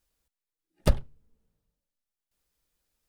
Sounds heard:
car, motor vehicle (road), vehicle